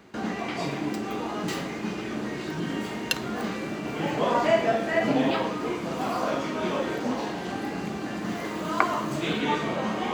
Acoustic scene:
restaurant